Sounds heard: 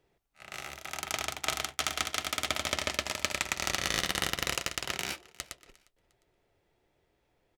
squeak